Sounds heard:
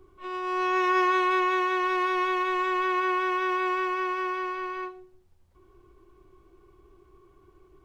bowed string instrument, musical instrument, music